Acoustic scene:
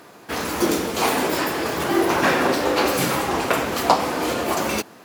restaurant